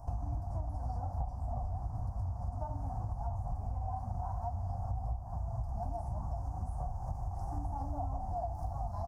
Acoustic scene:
subway